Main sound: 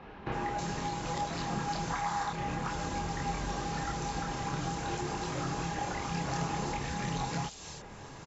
pump